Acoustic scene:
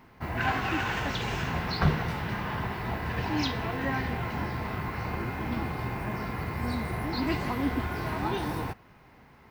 residential area